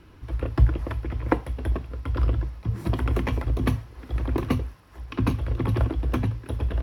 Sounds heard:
keyboard typing